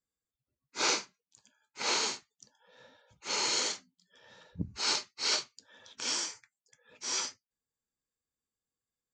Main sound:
sniff